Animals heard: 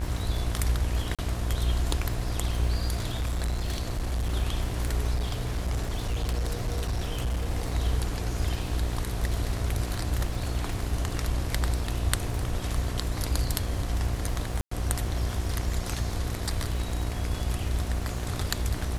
Black-capped Chickadee, Eastern Wood-Pewee, Red-eyed Vireo